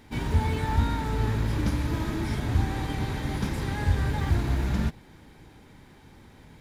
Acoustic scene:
car